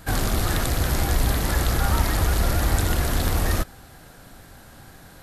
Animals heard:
Canada Goose, Snow Goose